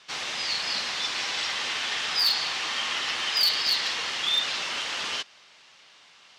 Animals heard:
Mocking Cliff-Chat